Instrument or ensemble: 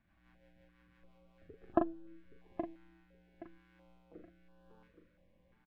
electric guitar